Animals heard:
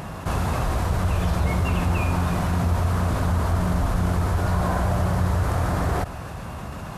Baltimore Oriole